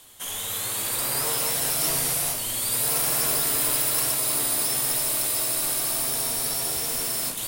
Quadrocopter recorded in a TV studio. Zoom H6 XY mics.